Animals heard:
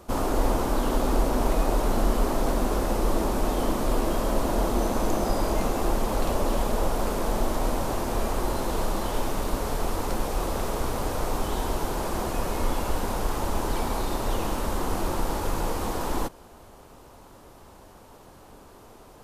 Black-throated Green Warbler, Hermit Thrush, Red-eyed Vireo